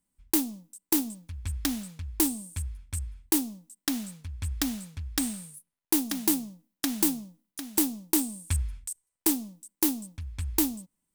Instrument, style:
drum kit, funk